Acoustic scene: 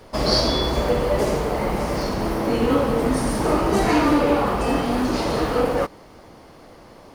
subway station